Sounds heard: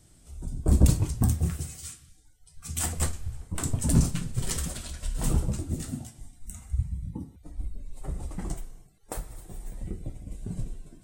cat, domestic animals and pets, animal